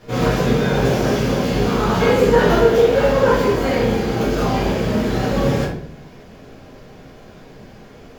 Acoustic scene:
cafe